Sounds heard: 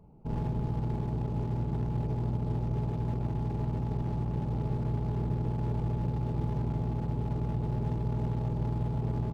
engine